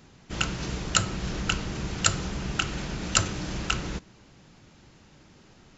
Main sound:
valve